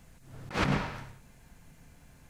Sound of a locker door closing.
UPF-CS12, campus-upf, closing, door, locker